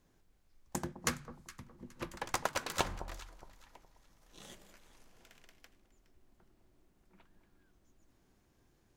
frozen window opening
Opening a frozen roof window covered with ice. After opening there is possible to hear noise from outside (birds and hum) and also some noises caused by holding a recorder. Recorded with Sony PCM-D50, built in mics.
ice, rattle, roof-window